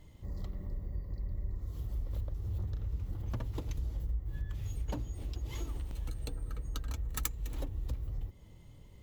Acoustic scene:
car